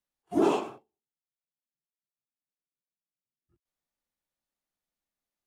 war cry of a crowd. I made this sound mixing my voice in multiple layers with some effects. Zoom H4n + adobe audition + free plugins
Add some echo, reverb, full stereo and have fun!